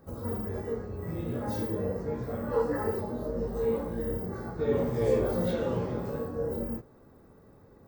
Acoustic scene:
crowded indoor